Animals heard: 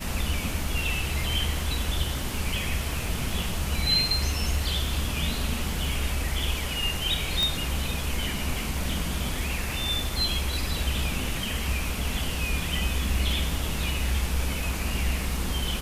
American Robin, Hermit Thrush